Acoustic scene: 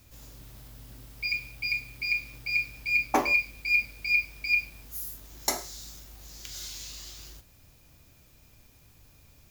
kitchen